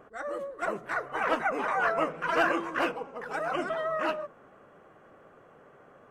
Dog sounds made by human3
These are dog sounds made by a small group of people and is very cartoonish.
bar, cartoon, dog, growl, human